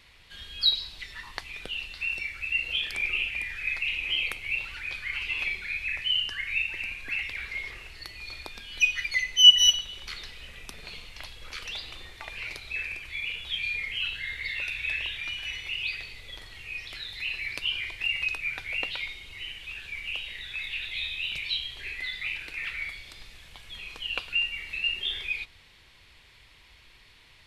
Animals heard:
Iiwi, Red-billed Leiothrix